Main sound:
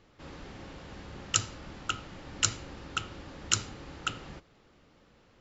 valve